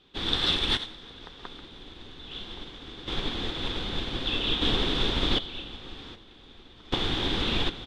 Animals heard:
Red-eyed Vireo